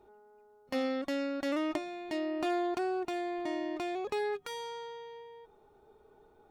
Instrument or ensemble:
acoustic guitar